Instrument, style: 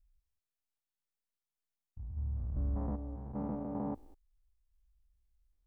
drum kit, funk